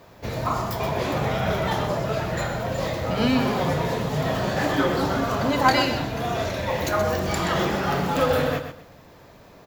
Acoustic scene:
restaurant